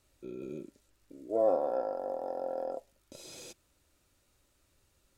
this sound is made using something in my kitchen, one way or another